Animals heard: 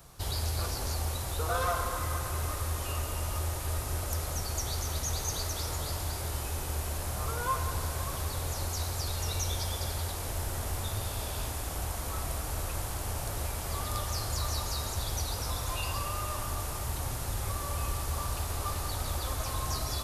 American Goldfinch, Canada Goose